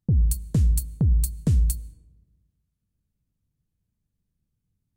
I can't decide if this is house or trance. It works great in both genres. Made with a combination of LMMS and Audacity using original samples.
thanks for listening to this sound, number 67302
130, beat, bpm, break, house, loop, trance